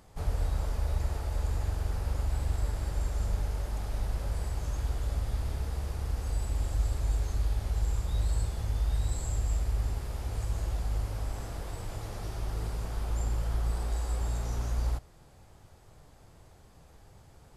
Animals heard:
Black-capped Chickadee, Eastern Wood-Pewee, unidentified bird